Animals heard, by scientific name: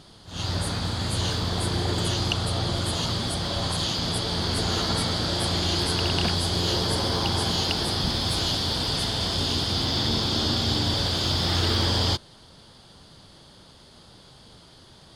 Yoyetta repetens